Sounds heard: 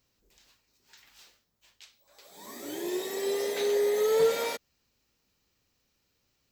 vacuum cleaner